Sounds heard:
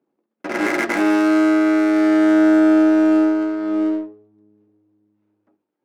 bowed string instrument, musical instrument, music